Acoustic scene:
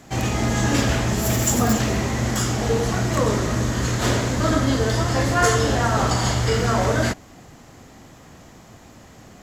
restaurant